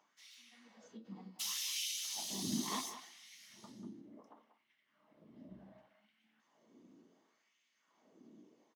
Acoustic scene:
bus